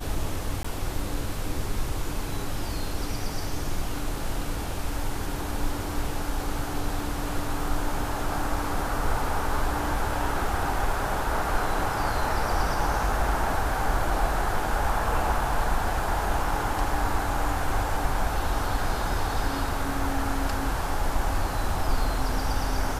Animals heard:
Black-throated Blue Warbler, Ovenbird